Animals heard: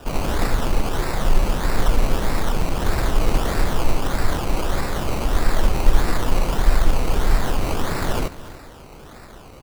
Western Tanager